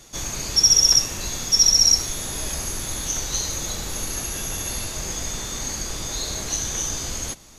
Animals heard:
unidentified bird